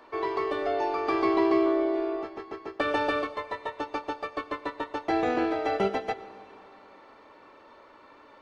Composed by myself with noteflight